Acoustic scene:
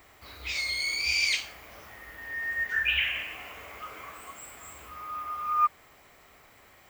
park